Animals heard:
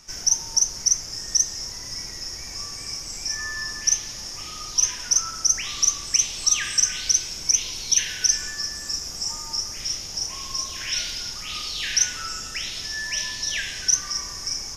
Black-faced Antthrush, Bright-rumped Attila, Gray Antbird, Screaming Piha